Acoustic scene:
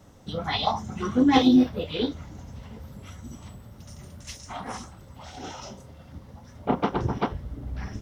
bus